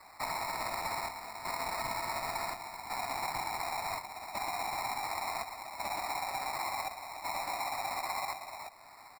tremolos delays
scream, processed, fx